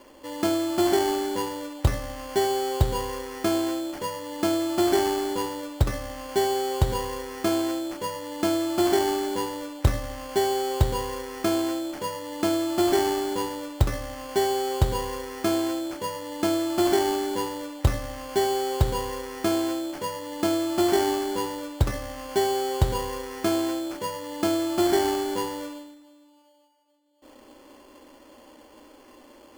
Calm cinematic background. Made on Garage Band.